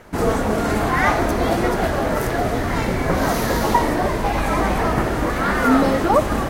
street sounds Seoul
Recorded while walking through the streets in Seoul, South Korea
Korean, Seoul, street, voices